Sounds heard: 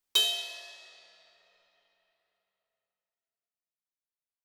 crash cymbal, cymbal, percussion, musical instrument, music